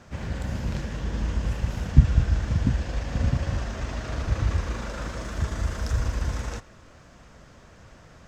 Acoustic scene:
residential area